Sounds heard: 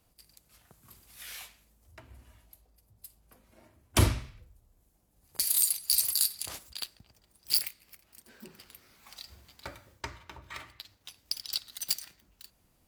keychain, wardrobe drawer open close